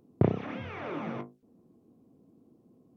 Sounds like an alien weapon, laser beam, etc.
Processed from some old experiments of mine involving the guiar amp modelling software Revalver III. These add some echo added for extra cheezy sci-fi effect.
Maybe they could be useful as game FX.
See pack description for more details.